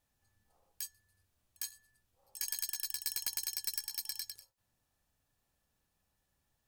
Maquina tragamonedas
Sound of a slotmachine when someone win.
coins, winner